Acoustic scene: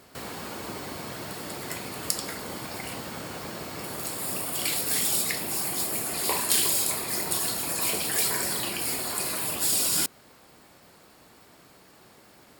restroom